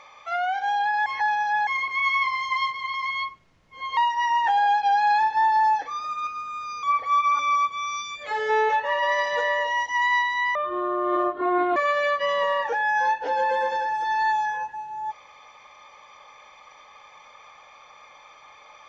Voli playing 1
Small clip used in a play, where viol was played off stage